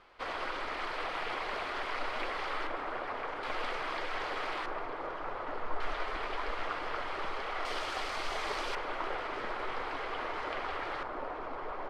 Cascading Water #3
Water Feature at Uni
water, field-recording, fountain